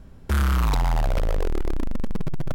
weird and angry 8 bit sound which was used for a boss appearance
8, 8bit, arcade, chiptune, game, retro, bit